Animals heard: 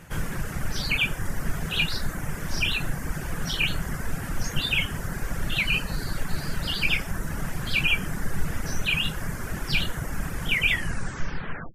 Black-throated Blue Warbler, Red-eyed Vireo